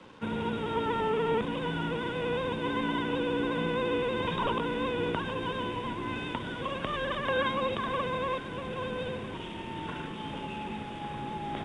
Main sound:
mosquito